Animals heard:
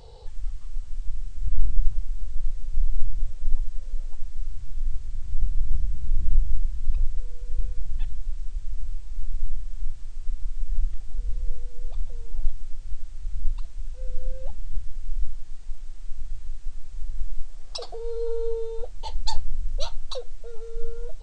Hawaiian Petrel